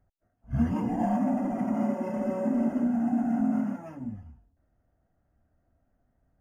A sound of a monster or demon roaring at the top of its lungs.